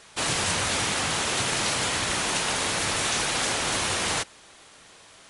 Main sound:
rain